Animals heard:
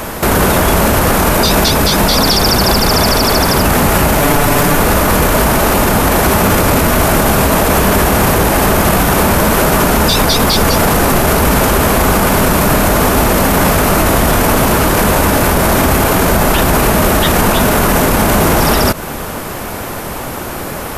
Dark-eyed Junco, Gray-crowned Rosy-Finch, White-crowned Sparrow